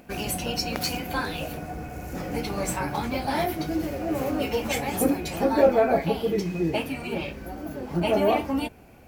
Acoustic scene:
subway